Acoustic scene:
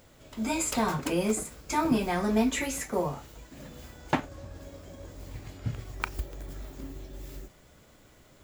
bus